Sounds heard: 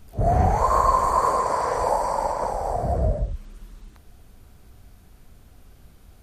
wind